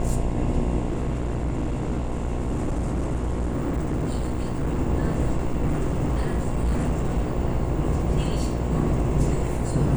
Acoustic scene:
subway